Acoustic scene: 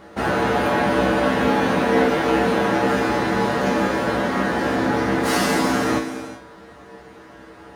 subway station